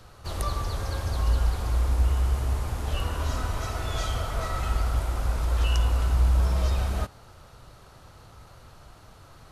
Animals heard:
Blue Jay, Canada Goose, Common Grackle, Swamp Sparrow